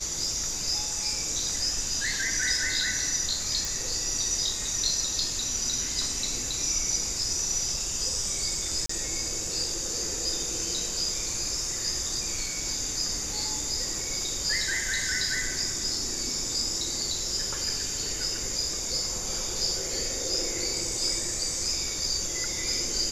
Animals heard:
Amazonian Motmot, Black-faced Cotinga, Hauxwell's Thrush, Screaming Piha, Solitary Black Cacique, White-rumped Sirystes, unidentified bird